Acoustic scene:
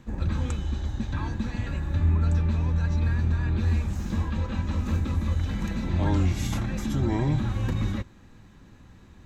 car